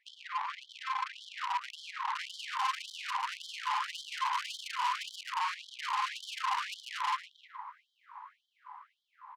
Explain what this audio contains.
circuitbent Casio CTK-550 loop5
casio, sample